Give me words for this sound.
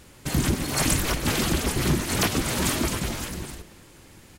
Screeches made with the Waldorf Micro Q's Random LFOs and Filter FM, Smoothed out with UAD's Fairchild/Neve plug-ins, warped in Ableton, run through a Helios69 Emulation and LN1176.